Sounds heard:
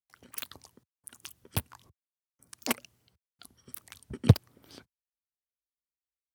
chewing and mastication